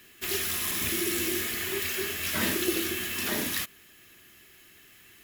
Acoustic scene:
restroom